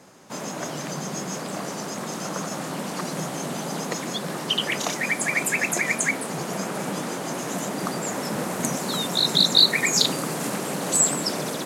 20190507.nightingales.river
Nightingale singing, with wawelets, wind, and other birds (warblers, tits) in background. EM172 Matched Stereo Pair (Clippy XLR, by FEL Communications Ltd) into Sound Devices Mixpre-3. Recorded near Fuente de la Geregosa (Santiago de Alcantara, Caceres Province, Extremadura, Spain)